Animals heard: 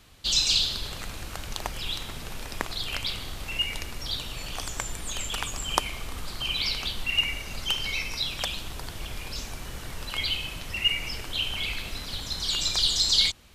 American Robin, Blackburnian Warbler, Magnolia Warbler, Ovenbird, Red-eyed Vireo